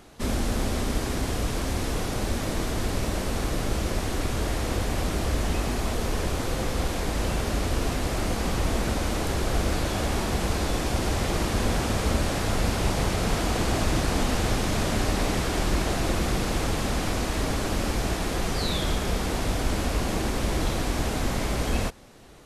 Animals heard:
Red-winged Blackbird